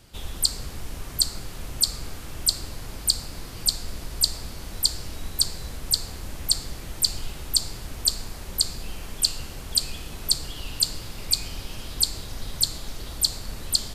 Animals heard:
Red Squirrel, Red-eyed Vireo